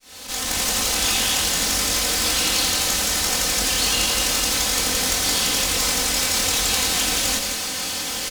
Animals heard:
Red-eyed Vireo